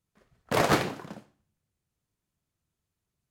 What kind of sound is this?
jello-boxes-fall
I needed to have a bunch of jello boxes fall on someone head for a film I was putting together, and this was the sound I came up with for that :-)
Stay awesome guys!
boxes, crash, falling-boxes, falling-good, items-fall, object-fall, objects-fall